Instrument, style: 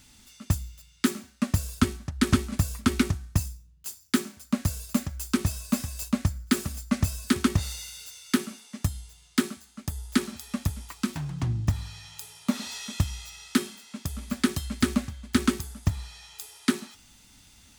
drum kit, funk